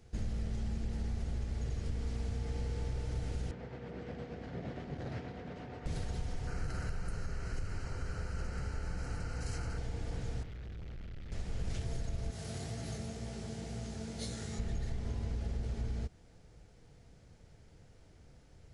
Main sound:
bus